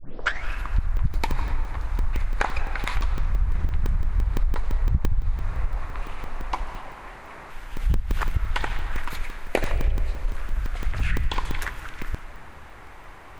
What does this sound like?
This sound was recorded with an Olympus WS550-M and it's the sound of the municipal's tennis courts.